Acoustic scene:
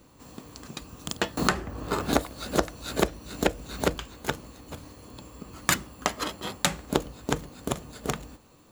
kitchen